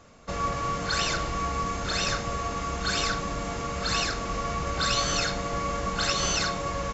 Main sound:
slide rail